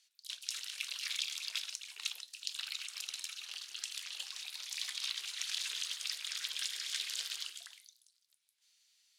Water flowing over the stone number 2
river, water